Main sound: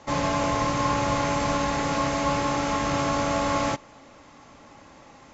fan